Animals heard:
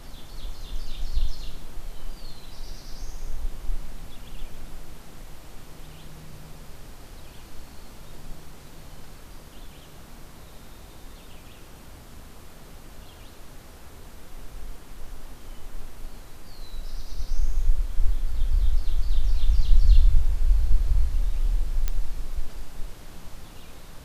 Black-throated Blue Warbler, Ovenbird, Red-eyed Vireo, Winter Wren